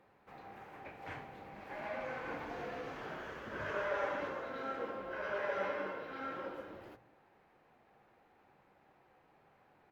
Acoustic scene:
subway